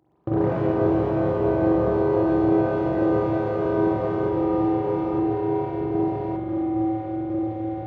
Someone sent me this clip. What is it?
Dist Chr A&D strs up
A (5th) string open, and the D (4th) string open. Up strum. Palm muted.
chords, distorted, distorted-guitar, distortion, guitar, guitar-chords, rhythm, rhythm-guitar